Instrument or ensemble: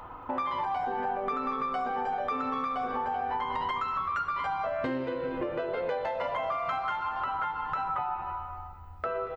solo piano